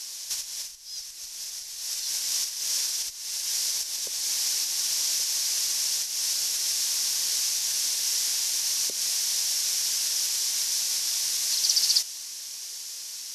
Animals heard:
Hawaii Amakihi, Warbling White-eye